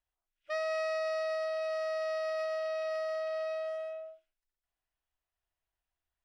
Sax Tenor - D#5
Part of the Good-sounds dataset of monophonic instrumental sounds.
instrument::sax_tenor
note::D#
octave::5
midi note::63
good-sounds-id::5029
Dsharp5, good-sounds, multisample, neumann-U87, sax, single-note, tenor